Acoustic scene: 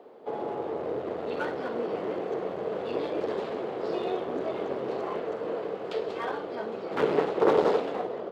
bus